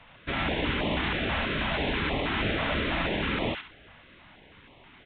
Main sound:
fan